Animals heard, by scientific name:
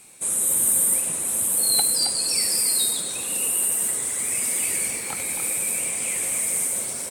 Birrima castanea